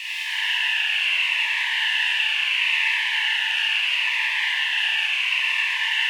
A nice loopable recording of the creek at bobolink trail in Boulder, Colorado.